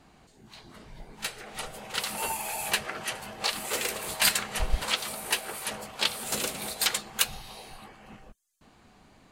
Photocopier printing some papers.